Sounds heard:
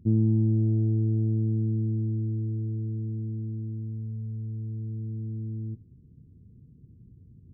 bass guitar, guitar, plucked string instrument, musical instrument, music